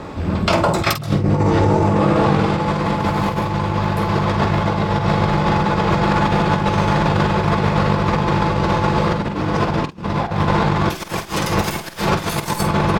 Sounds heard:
cutlery dishes, microwave, wardrobe drawer open close